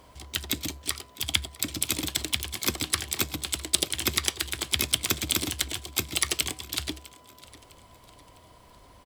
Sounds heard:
typing, domestic sounds and home sounds